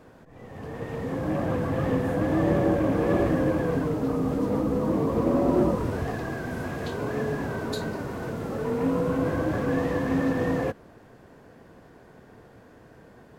Wind Whistling Window Frame
I recorded the sound of wind whistling in a frame of our window on a windy day.
Window is located on the lodgia (windowed balcony).
Howling-Window-Frame, Weather, Whistling, Wind